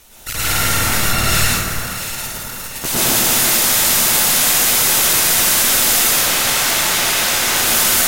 created by importing raw data into sony sound forge and then re-exporting as an audio file.
harsh, raw, glitches, clicks, data